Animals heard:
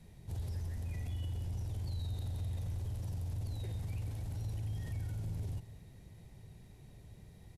Red-winged Blackbird, Wood Thrush